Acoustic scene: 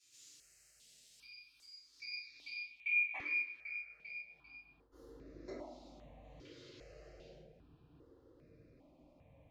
kitchen